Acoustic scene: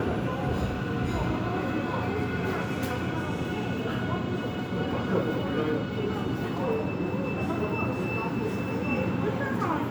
subway station